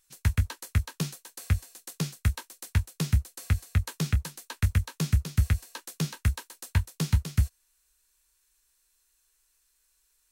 SevenOSeven Dry
A TR 707 drumloop without FX, 80's like, 120 Bpm
Breakdance, Rap, TR, Ableton, Drumloop, Drum-machine, Rythme, Hiphop, Beatbox